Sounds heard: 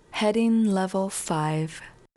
female speech and woman speaking, speech, human voice